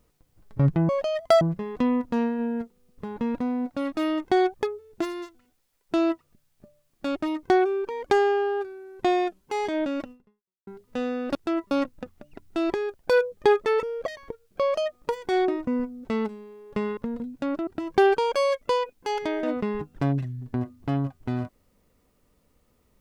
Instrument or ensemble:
acoustic guitar